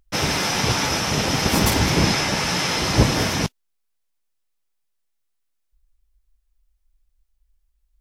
Jet Fighters and Helicopter Launches and Recoveries (Landings) on Aircraft Carrier
Source video description: Various launches and recoveries of aircraft aboard the USS George H. W. Bush (CVN 77)
air, aircraft, airplane, aviation, engine, helicopter, jet, landing, launch, loop, looping, motor, noise, plane, propeller, propulsion, recovery, speed, start